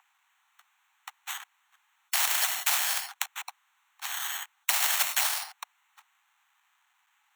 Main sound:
cough